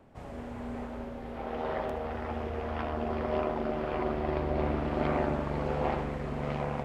Baustelle Propellerflugzeug Glocke entfernt
Construction site, propeller-driven airplane passing, metallic impacts, some voices in the background.